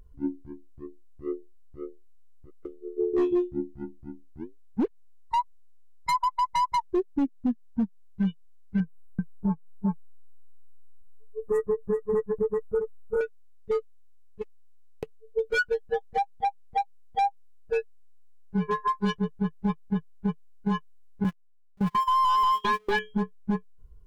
Third Bird Synth 04
Alien birds warbling.